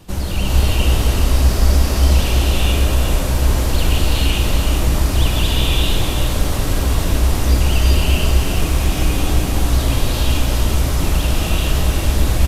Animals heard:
Black-throated Blue Warbler, Red-eyed Vireo